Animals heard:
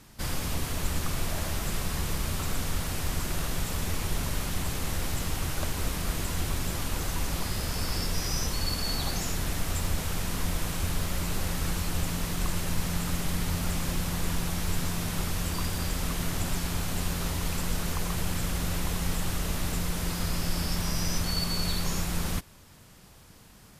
Black-throated Green Warbler